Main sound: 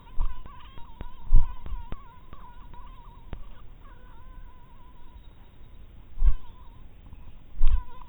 mosquito